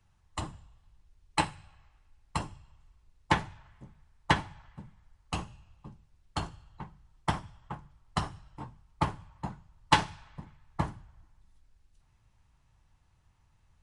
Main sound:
hammer